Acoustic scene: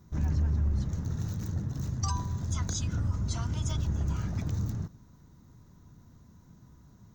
car